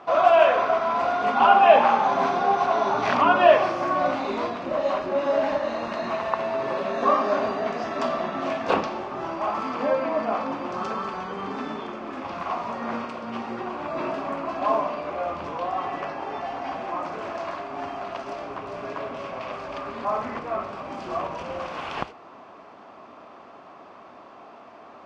street sounds plus music
Nadezhda district, Sliven, Bulgaria
This is an important Roma "Ghetto" in Bulgaria.